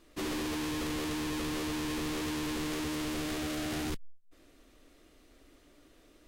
Another distorted drone sound.
robotic, distorted, machine, drone, mechanical, factory, machinery, industrial, robot